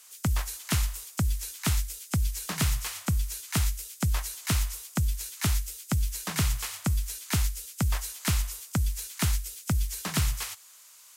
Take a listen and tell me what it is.
A high quality, classic 128 bpm (or tempo) beat for club dance/house/EDM/trance/techno songs. Made in LMMS.